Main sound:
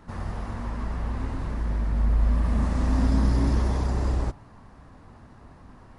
car